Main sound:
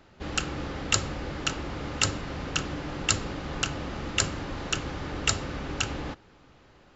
valve